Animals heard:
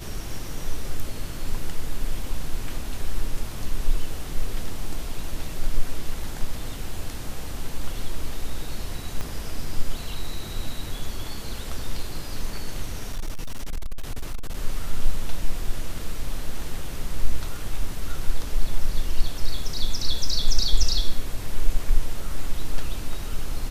Ovenbird, Red-eyed Vireo, Winter Wren